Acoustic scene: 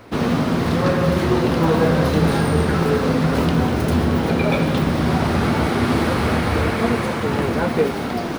subway station